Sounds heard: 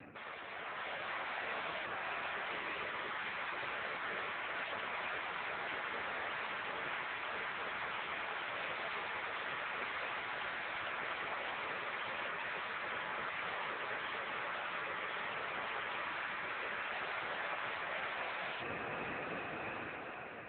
bell ringing, running water, vacuum cleaner